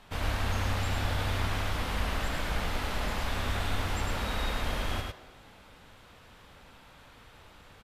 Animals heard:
Black-capped Chickadee